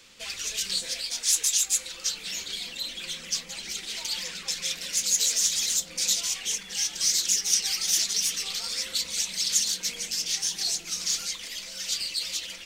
In Istanbul .Animal market
Recorded while walking thru.
people, soundscape, recording